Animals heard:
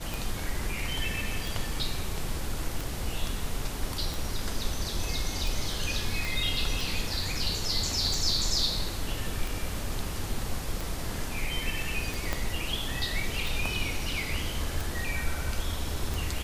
Black-throated Green Warbler, Ovenbird, Red-eyed Vireo, Rose-breasted Grosbeak, Scarlet Tanager, Wood Thrush